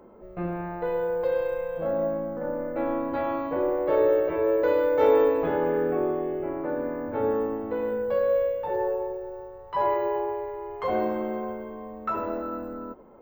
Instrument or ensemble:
solo piano